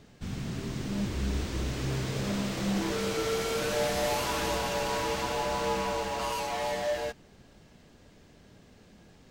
A fast building white noise with added filter sweep and fade-out, layered with a pulsating synthesized bass tone with a slow attack and an affected decay.
Attack, Sweep, Atmospheric, Filter-sweep, Synthesizer, Synth, Noise, White-noise, Atmosphere, Harsh, Bass, Filter